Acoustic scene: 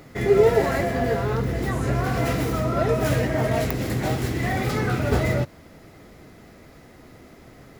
crowded indoor